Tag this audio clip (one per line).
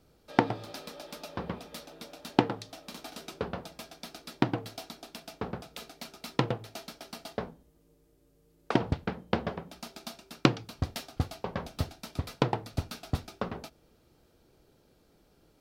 shark
jazz
manikin
london
samples
producer
space
free
ace
time
drum
robot